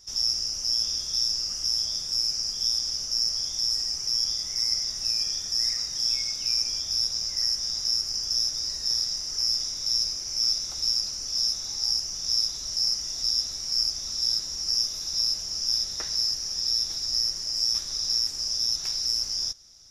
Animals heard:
Black-faced Antthrush, Hauxwell's Thrush, Piratic Flycatcher, Screaming Piha